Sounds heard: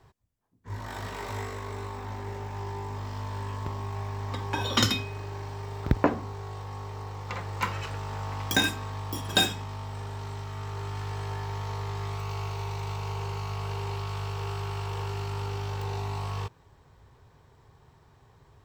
coffee machine, cutlery dishes